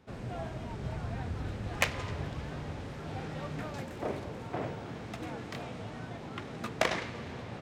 14 Street NYC Skater Amb Vox 1am FSP4824
This is an ambient recording of the late night crowd of kids at 14th street Unions Square NYC. It's where the market usually is during the day. There is some traffic present but it's mostly about the voices and energy of teens. You can hear the clack and roll of skate boards, voices and gritty near by footsteps. The file contains walla quality voices and up close stuff that you can understand. It is a tad left heavy so you may have to adjust if you are using it for stereo.
voices, vox